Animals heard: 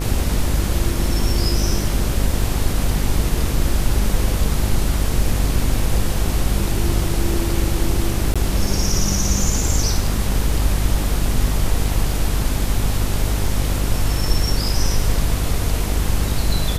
Black-throated Green Warbler, Northern Parula, Winter Wren